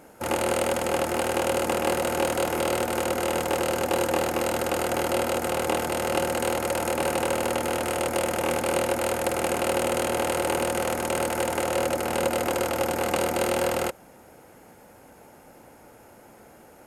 Tape Recorder loop
This sounds were recorded using a Zoom H1 and a Rode Videomic, which were recording the mechanics of an old tape recorder.